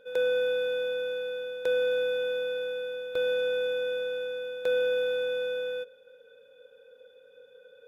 20 Pulse Bell Tone
This Is A Common Middle School Or High School Bell Tone
Phone, Car, Field-Recording, High, Ting, Driving, FM, Old, School, Ringing, Tone, Plate, Bell, Middle, Common, Ding, Open, Door, ring, Dial, Tune, Antique, Station, Close, Radio, Noise, Interior, Telephone